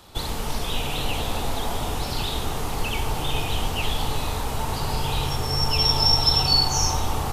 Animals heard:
Black-throated Green Warbler, Common Yellowthroat, Red-eyed Vireo